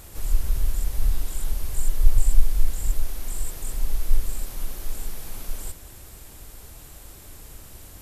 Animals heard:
White-crowned Sparrow